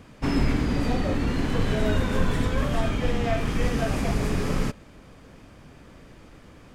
Sitting inside of a Gautrain Bus, South Africa
This was recorded on a bus with a moderate amount of people inside, periodically hopping on and off. Expect periods of slightly audible conversations.
ambiance, bus, drive, field-recording, night, OWI, people, road, stereo, vehicle, zoom-portable-audio-recorder